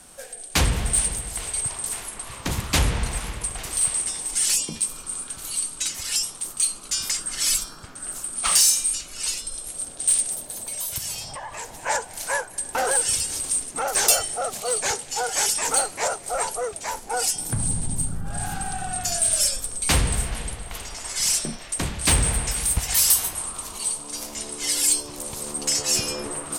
Battle preparations
This is a mix of sounds that I made for a pre-battle preparation of knights. It was used in a theater show for a scene of knights preparing for the battle in a war camp on the eve before a battle.